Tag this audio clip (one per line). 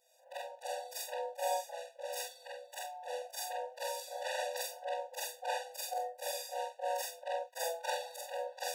jazz
samples
vst